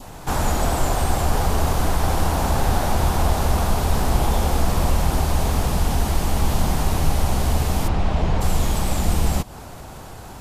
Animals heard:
Blackburnian Warbler